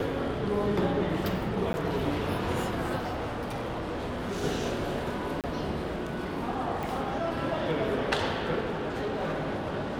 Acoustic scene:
crowded indoor